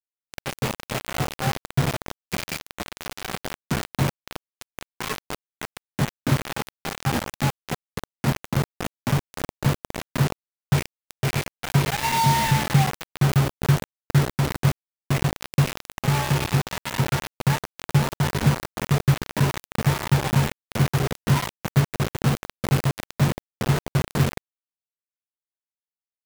03-Carnival Band Ambience
Carnival in Copenhagen 9. juni 1984. Ambience recorded in mono on Nagra IS with a dynamic microphone, 3 3/4 ips. An amateur samba band plays in the street, several spectators are heard as well.
ambience, Carnival, samba-band, spectators